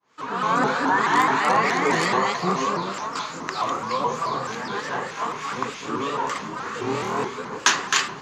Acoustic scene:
crowded indoor